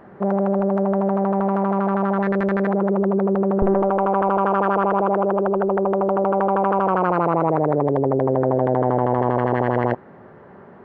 A sound I generated on an M3X analog synthesizer. It is one continuous note. While it was playing I tweaked various filter and modulation parameters (I have no idea about the details). In the middle it kind of sounds like a small-engine airplane flying overhead. (You can even hear the doppler effect!)